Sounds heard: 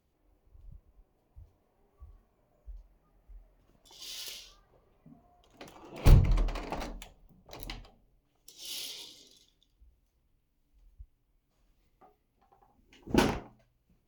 window open close